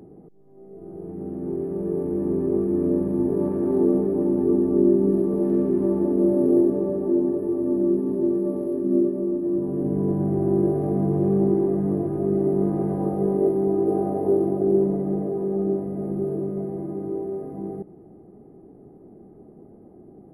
icing-nicely
it's amazing what can be done with one piano chord and a little effect - a simple field recording take from a wurlitzer upright that used to be my grand mothers... processed with ableton and various reaktor effects.
atmosphere, lush, piano, pretty